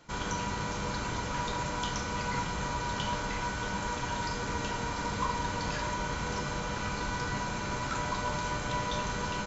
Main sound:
pump